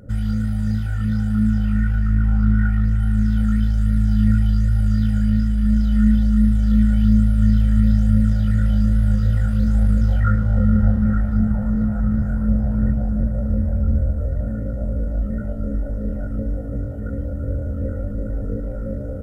spirit of the flame
This is overlayed and depitched white noise with several choruses and flanges. Around the middle of the file the flanges are in very nice harmony and creates a very pure sound.